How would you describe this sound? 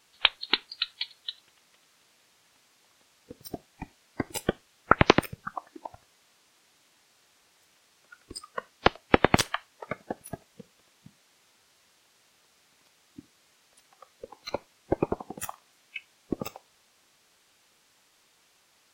Bats in East Finchley London
Recorded outside my back door on a warm summer's evening.